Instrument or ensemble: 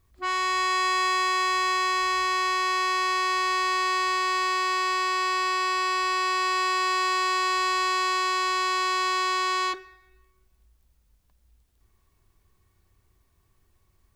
accordion